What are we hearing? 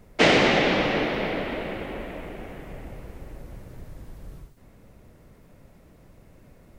Impulse Response Church
Impulse response recorded from a bursting balloon in the St. Carolus Church in Vienna/Austria (Karlskirche). Measured reverberation time (RT60) is 5.0 seconds average. Recorded with a measurement microphone K4 by Arnold Esper on the ground level of the church, 8 meters distance from the source. For measurement and analysis purpose, can be used as convoltion reverb also.